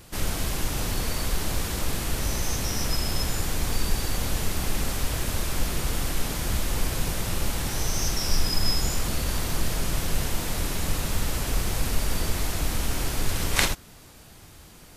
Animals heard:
Black-throated Green Warbler